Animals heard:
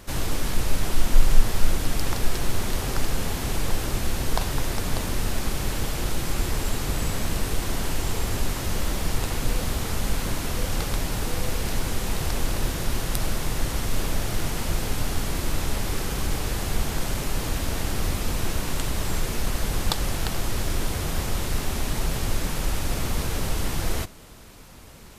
Golden-crowned Kinglet